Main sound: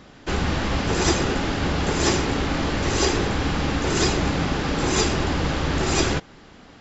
slide rail